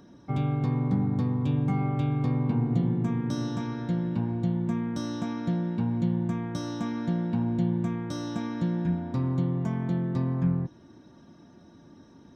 Guitar notes
I made this in Garageband for Ipad. Simple notes.